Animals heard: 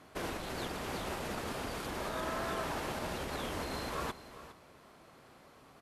Erckel's Francolin, Eurasian Skylark